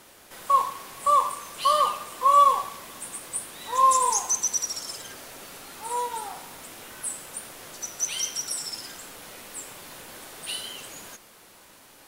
Macaco no nascer do sol em Campos do Jordão - TCC Adentro
Captado durante as gravações do TCC "Adentro" pela aluna Bianca Martini. Gravado com um celular modelo Samsung Galaxy J1
"Na segunda diária do meu tcc eu acordei mais cedo por que estava afim de ver o nascer do sol. E ai perto das cinco da manhã comecei a ouvir uns sons de macacos bem próximos da casa aonde estávamos ficando e decidi ir la ver. Quando cheguei vi um macaco bem em cima de uma arvore, ele emitia um som forte muito bonito, mas de arrepiar. Infelizmente estava sem o gravador, mas para não perder decidi aproveitar o gravador do celular mesmo!"
ape, senac, monkey, natureza